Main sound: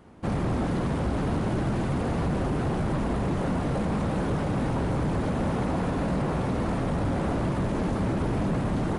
rain